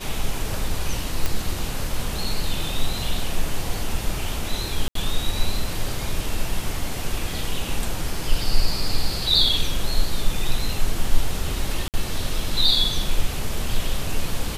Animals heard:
Blue-headed Vireo, Eastern Wood pewee, Pine Warbler